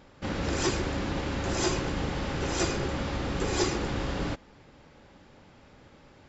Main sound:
slide rail